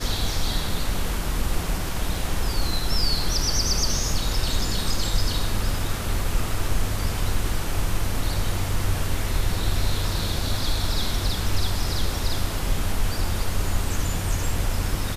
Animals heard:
Black-throated Blue Warbler, Blackburnian Warbler, Ovenbird, Red-eyed Vireo